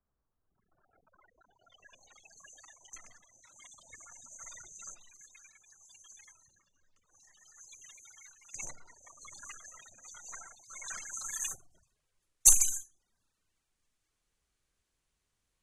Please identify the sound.
Metal,Pipes,Scratch,Clank,Loud,Abrasive,Crash,Great,Hall
Part of a series of various sounds recorded in a college building for a school project. Recorded with a Shure VP88 stereo mic into a Sony PCM-m10 field recorder unit.
field-recording, school